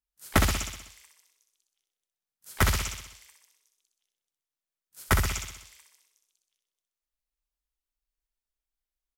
The effect of a crushing hit to the head.
I ask you, if possible, to help this wonderful site (not me) stay afloat and develop further.